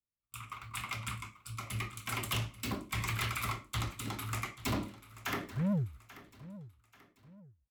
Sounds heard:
keyboard typing